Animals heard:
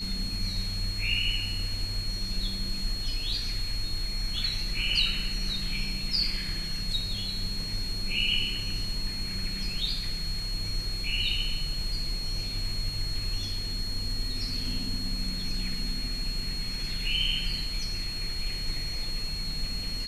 Apapane, Iiwi, Omao